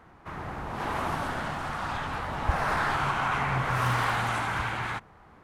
Motorway in Braunschweig, Lower Saxony, Germany on a friday afternoon
car, highway, germany, motorway